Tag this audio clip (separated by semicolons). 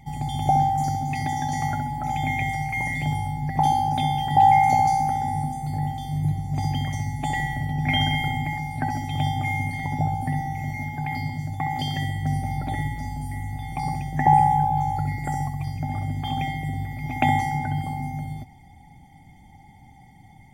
bells; ding; ring; stereo; water; windchime